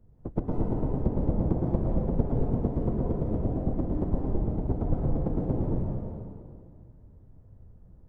Helicopter Beat
This was originally a recording of a simple home clock, sped up, slowed down, edited and torn down, then exported as you hear it now.
Recorded on a Zoom H2.
beat, blades, chopper, clock, copter, engine, fast, field-recording, flight, flying, heli, rapid, rotor